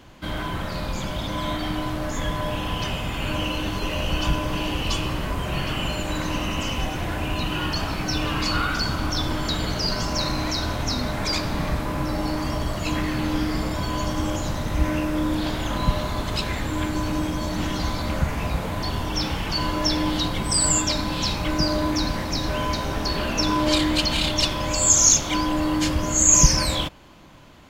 Park Ambient Berlin Pankow
Recorded on a sunny afternoon at Berlin Pankow Park.
Lots of bird sounds, kids playing in the background and people chatting. 2 Airplanes and churchbells at the end.
Park, Public, Town, Parksounds, Urban, People